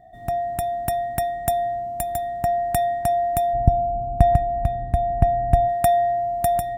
wine glass
Glass hitting glass rhythmically. Recorded using mono microphone and ensemble. No post processing
wineglass, toast, glass, MTC500-M002-s14